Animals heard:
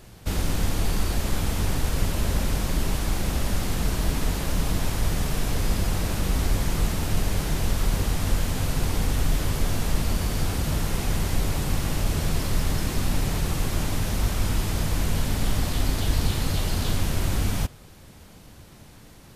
Black-throated Green Warbler, Ovenbird, Yellow-rumped Warbler